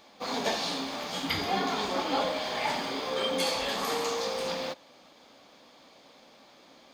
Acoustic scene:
cafe